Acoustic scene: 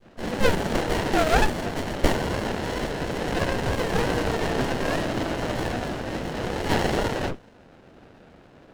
park